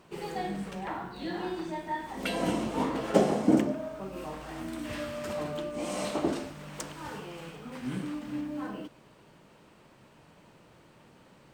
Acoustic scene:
crowded indoor